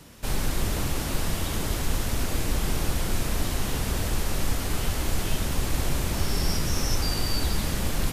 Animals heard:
Black-throated Green Warbler